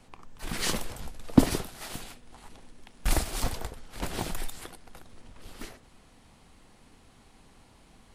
A rough backpack being lifted and dropped
rough, fold, drop, backpack, pack, thud, cloth, bag, stereo